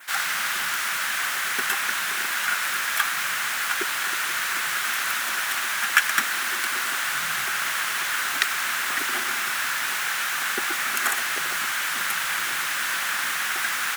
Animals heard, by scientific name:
Odontura glabricauda